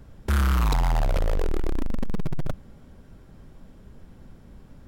weird and angry 8 bit sound which was used for a boss appearance
8, 8bit, arcade, chiptune, game, retro, bit